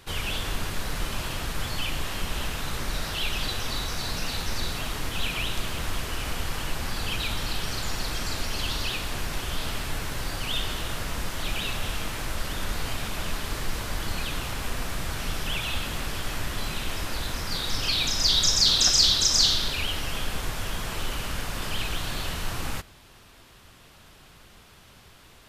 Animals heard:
Blackburnian Warbler, Ovenbird, Red-eyed Vireo